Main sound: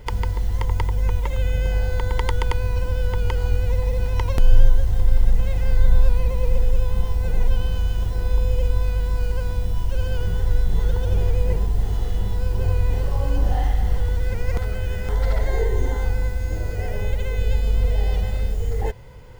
mosquito